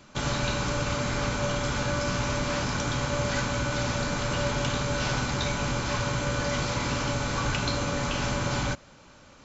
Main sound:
pump